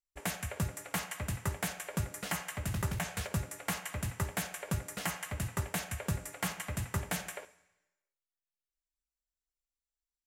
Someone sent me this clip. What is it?
fs drum loop 175
dnb, drum, loops